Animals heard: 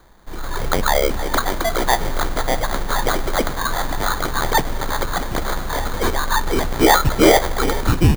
Eurasian Skylark, Red-billed Leiothrix